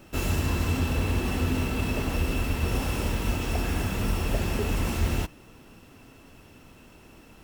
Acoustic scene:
subway station